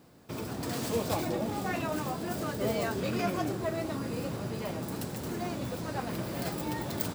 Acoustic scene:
crowded indoor